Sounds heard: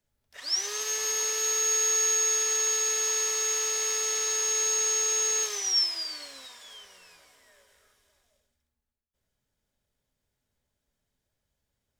sawing, tools